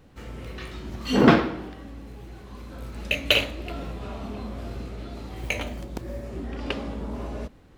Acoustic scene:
restaurant